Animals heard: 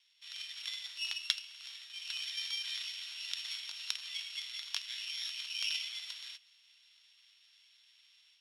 Iiwi